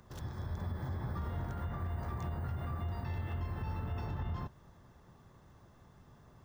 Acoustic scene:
car